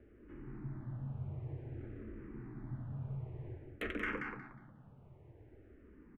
Toothbrush counter
dropping a toothbrush at different distances onto a counter
counter, field-recording, toothbrush, hotel, H6